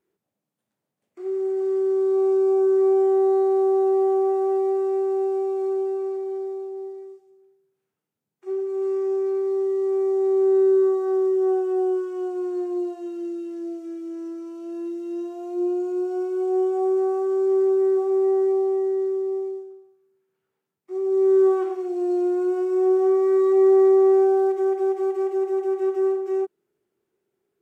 The snailhorn is a wind instrument. (skrt. Skankha, tib. Dung Kar, jap. 陣貝, jinkai, 法螺貝, horagai)
It is from the shell of a snail manufactured, the tip is detached. Often the snail shell by engraving or ornamented metal versions. Sometimes it is also a mouthpiece of metal used. With hindsight bubbles - similar to a horn or a trumpet - creates a distinctive, penetrating tone. The snail horn is used in different cultures and different symbolic meanings.
Recording: Tascam HD-P2 and BEYERDYNAMIC MCE82;
instruments, historical-instruments, field-recording, conch, snailhorn